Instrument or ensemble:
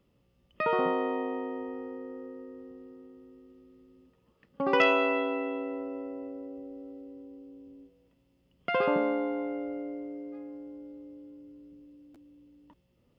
electric guitar